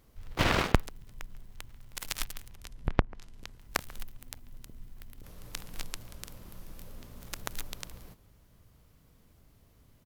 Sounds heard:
crackle